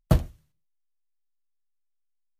Varied hits on materials in my basement - cardboard boxes, a treadmill, wooden table, etc...most of the sounds from this pack were extracted from a recording of me striking said objects with my palm.
Because of proximity effect, I found some of these to be useful for the sound of an object hitting the ground.
noise, ground, 2x4, foley, thud, floor, thap, tall, tap, wood, impact, drop